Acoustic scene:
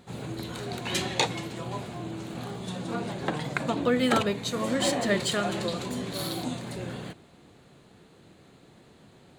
restaurant